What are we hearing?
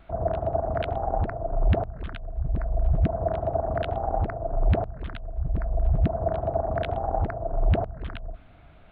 One in a small series of odd sounds created with some glitch effects and delays and filters. Once upon a time these were the sounds of a Rhodes but sadly those tones didn't make it. Some have some rhythmic elements and all should loop seamlessly.
experiment, noise